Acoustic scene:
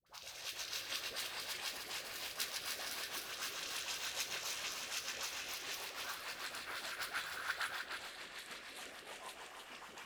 restroom